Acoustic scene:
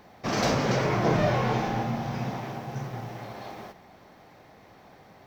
elevator